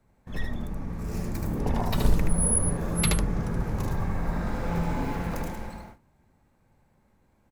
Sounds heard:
squeak